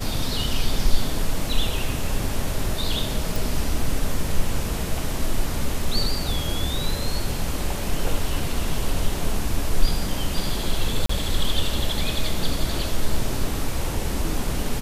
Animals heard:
Eastern Wood pewee, Hairy Woodpecker, Ovenbird, Red-eyed Vireo